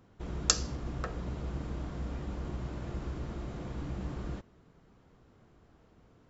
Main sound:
valve